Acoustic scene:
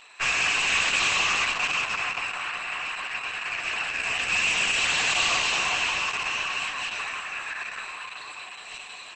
street